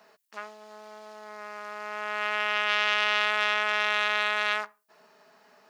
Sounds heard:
trumpet, brass instrument, musical instrument, music